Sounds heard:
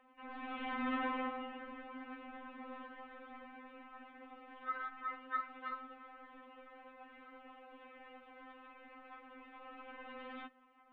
motorcycle, motor vehicle (road), vehicle